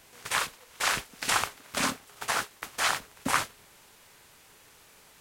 Footsteps Dirt Road 1
Footsteps in dirt.